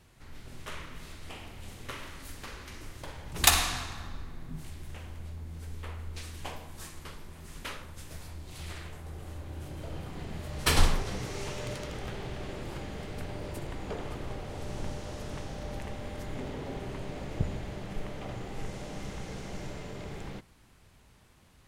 110810-between shower and truck
10.08.2011:eleventh day of ethnographic research about truck drivers culture. 23.00. Oure in Denmark. I am coming back from social building use by workers of the fruitprocessing plant. I was taking a shower. Night ambience of the Oure factory.